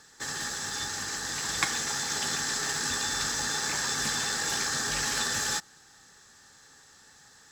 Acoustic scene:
kitchen